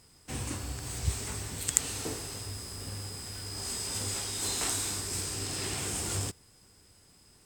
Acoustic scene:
elevator